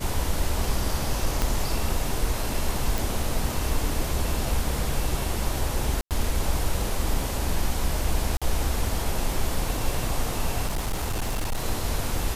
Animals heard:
Northern Parula